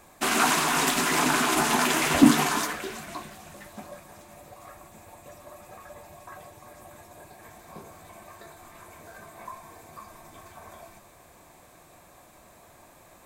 flushing the toilet and refill water
Flushing the toilet, and waiting for the water to refill
bathroom, dass, do, flush, flushing, load, toalett, toilet, washroom, water, WC